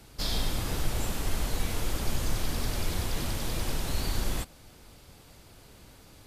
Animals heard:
Chipping Sparrow, Eastern Wood pewee, Ovenbird